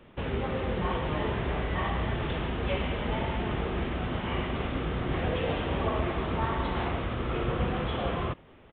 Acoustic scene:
subway station